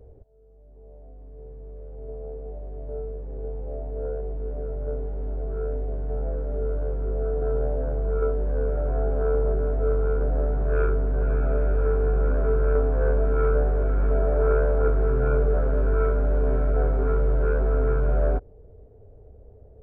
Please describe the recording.
Cinematic Ambiance Futuristic Background
Cinematic Futuristic Background atmo
Album: Cinematic Sounds
ambience, ambient, atmos, atmosphere, atmospheric, background, background-sound, drama, dramatic, future, futuristic, Gothic, intro, light, phantom, sci-fi, sound-design, soundscape, thrill, weird